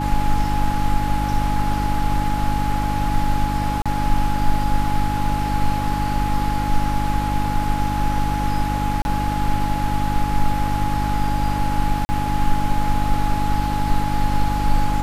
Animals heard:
Black-throated Green Warbler, Blackburnian Warbler, Ovenbird